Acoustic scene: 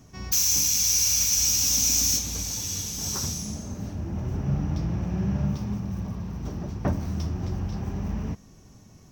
bus